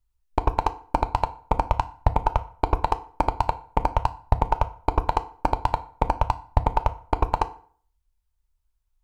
Horse galloping (coconut shells) version 1
Simple recording of coconut shells made to sound similar to that of a horse galloping
Horse, Gallop, Galloping